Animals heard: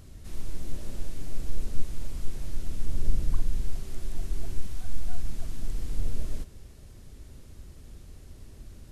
Hawaiian Petrel